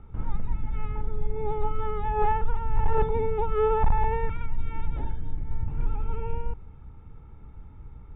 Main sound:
mosquito